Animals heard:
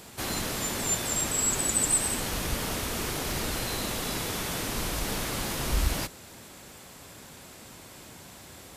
Golden-crowned Kinglet, Mountain Chickadee